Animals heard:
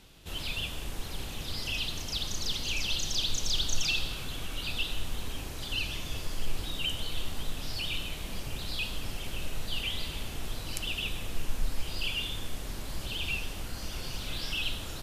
Ovenbird, Red-eyed Vireo